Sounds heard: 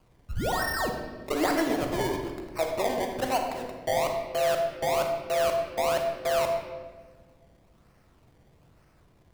telephone, alarm